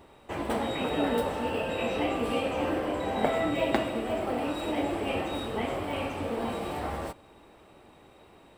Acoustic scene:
subway station